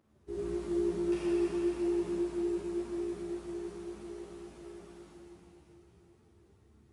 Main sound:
piano